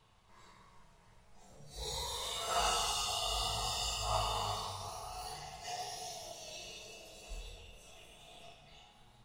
Ghastly Groan
I turned a corny "grr" into this.